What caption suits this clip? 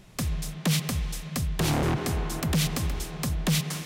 Download and loop.
131770 - Bertroff - Sub Kick
169788 - Bliss - snaps
173164 - Bliss - Kicks
173163 - Bliss - Snares
All ran through effect chamber, Amplitube Classic 80's reverb
128, 128bpm, 808, beat, boom, break, breakbeat, club, compressed, dance, disco, hard, house, power, solid, state, trash